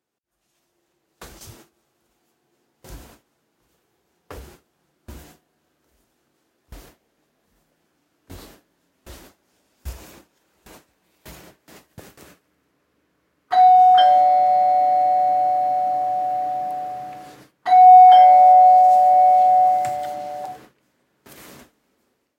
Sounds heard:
bell ringing, footsteps